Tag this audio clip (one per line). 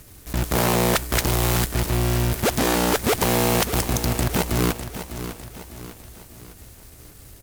glitch
hum
bent
lofi
melody
power
electronic
electricity
circuitbending
noise